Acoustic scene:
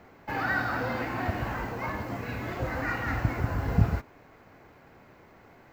park